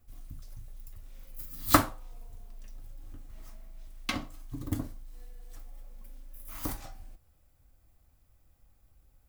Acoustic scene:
kitchen